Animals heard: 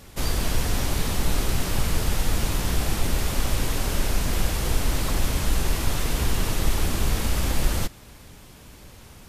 Hermit Thrush